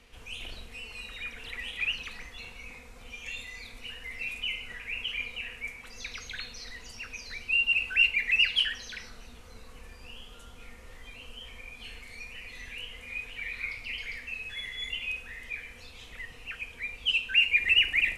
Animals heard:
Iiwi, Omao, Red-billed Leiothrix